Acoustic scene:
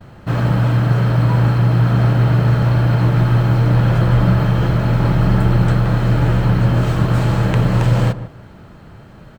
elevator